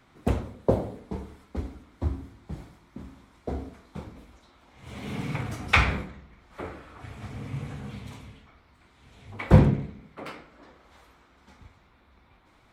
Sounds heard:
footsteps, wardrobe drawer open close